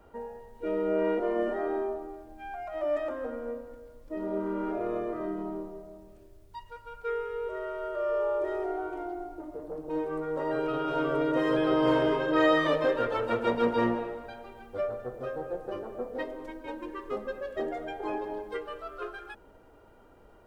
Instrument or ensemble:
wind octet